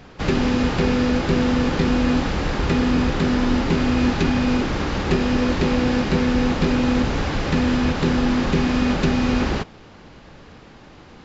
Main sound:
slide rail